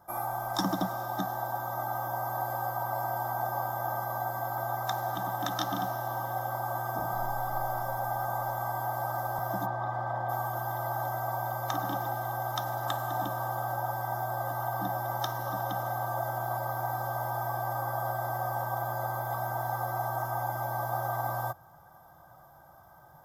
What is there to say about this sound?
Maxtor DiamondMax 10 - 7200rpm - FDB
A Maxtor hard drive manufactured in 2005 close up; spin up, writing, spin down. (maxtor 6b160m0)
hdd, drive, motor, disk, machine, hard, rattle